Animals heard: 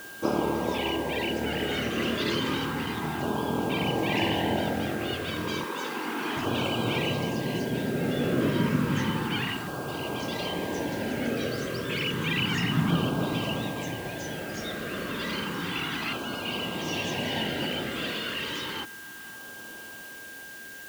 Crimson-fronted Parakeet, Rufous-capped Warbler